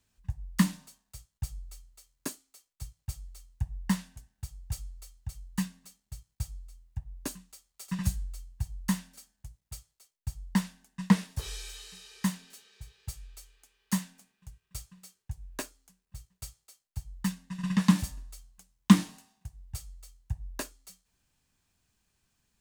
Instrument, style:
drum kit, blues